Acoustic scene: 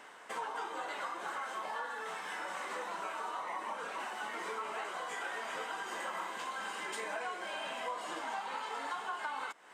restaurant